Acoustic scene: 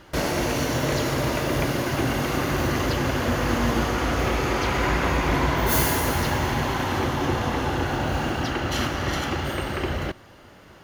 street